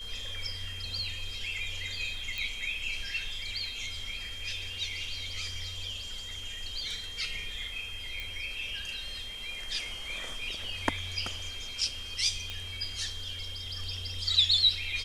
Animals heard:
Apapane, Hawaii Akepa, Hawaii Amakihi, Iiwi, Red-billed Leiothrix, Warbling White-eye